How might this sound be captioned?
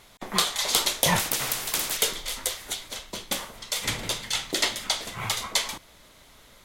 Dog walks
Theres a dog walking